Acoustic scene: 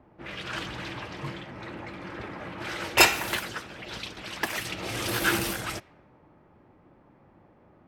kitchen